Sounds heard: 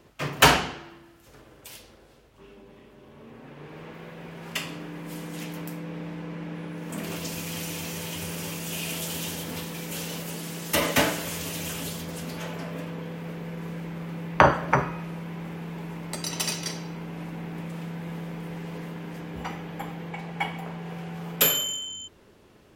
cutlery dishes, microwave, running water